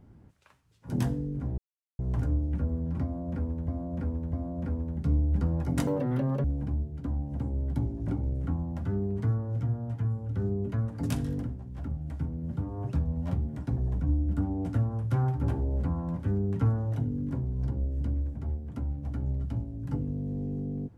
Double bass walking
trance, drumbass, effect, club, techno, electronic, bass, glitch-hop, rave, dub, house, sub, doublebass, loop, electro, dub-step, fx, dance